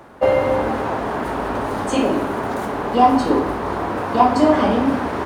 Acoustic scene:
subway station